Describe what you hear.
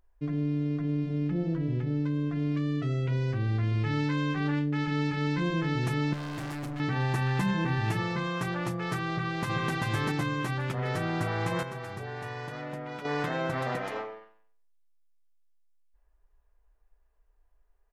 The Run - Music
And it's pretty catchy!
catchy, fast, groovy, instrumental, music, short, sporadic